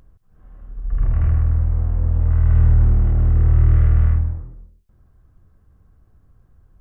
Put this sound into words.
Hell's Barn door
A big barn's door opening
big, hell, muffle, old, raspy, scrape, screetch, wood